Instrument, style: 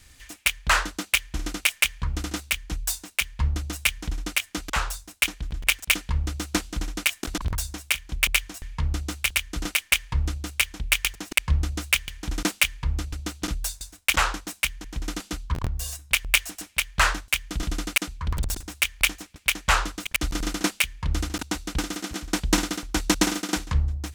drum kit, latin